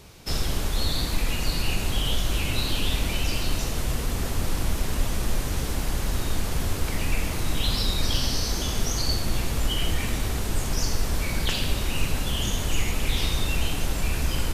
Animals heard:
Black-throated Blue Warbler, Red-eyed Vireo, Scarlet Tanager